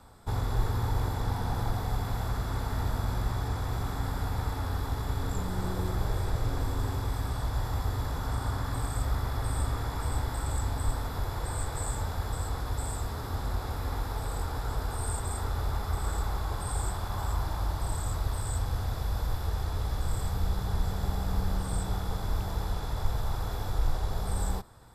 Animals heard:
Cedar Waxwing